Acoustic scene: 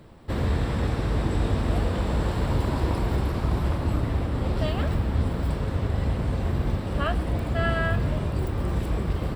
residential area